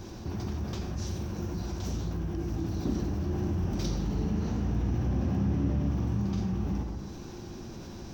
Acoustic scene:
bus